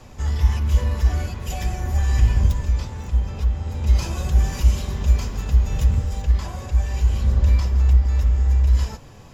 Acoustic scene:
car